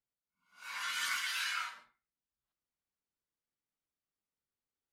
Metal Slide 1
Metal on Metal sliding movement